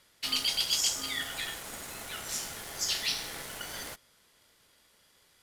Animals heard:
Gray Catbird, Red-winged Blackbird